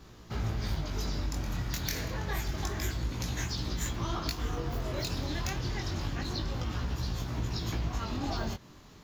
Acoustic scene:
park